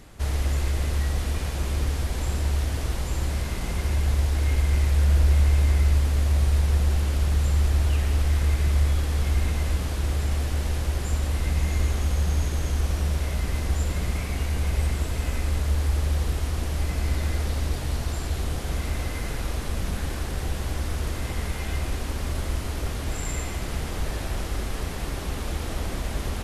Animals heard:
Black-capped Chickadee, Brown Creeper, Downy Woodpecker, Veery, White-breasted Nuthatch